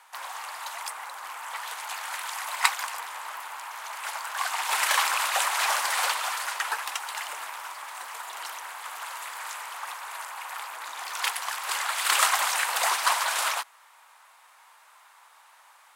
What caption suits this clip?
Baltic sea Tallinn 21.01 3
Recorded Tascam DR44WL at winter morning near baltic sea
Winter, Beach